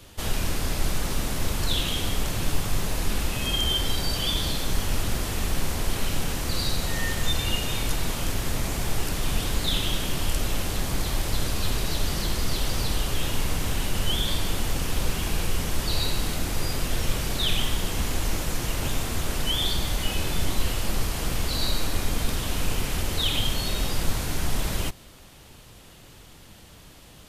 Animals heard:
Blue-headed Vireo, Hermit Thrush, Ovenbird